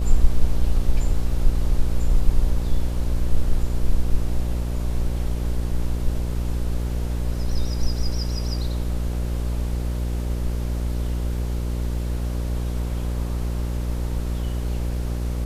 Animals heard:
Blue-headed Vireo, Yellow-rumped Warbler